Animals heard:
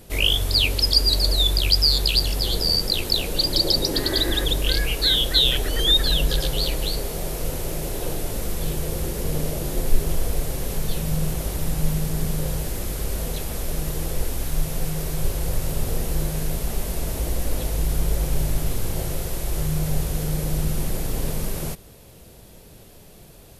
Erckel's Francolin, Eurasian Skylark, Hawaii Amakihi